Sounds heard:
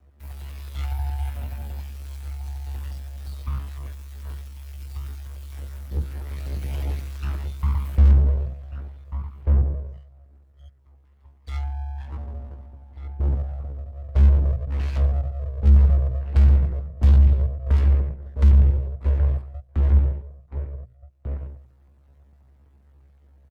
bell ringing, footsteps, running water